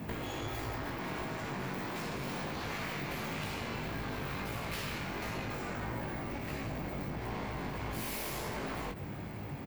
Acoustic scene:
cafe